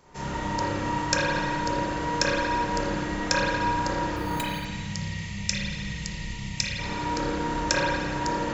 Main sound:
valve